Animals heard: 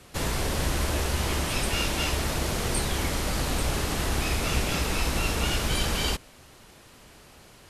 Bronze-winged Parrot